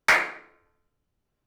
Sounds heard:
clapping, hands